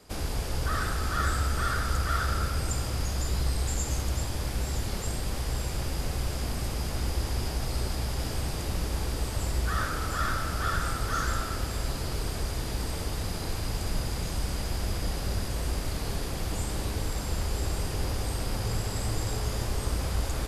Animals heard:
American Crow, Black-capped Chickadee, unidentified bird